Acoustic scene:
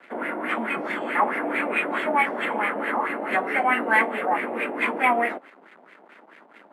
subway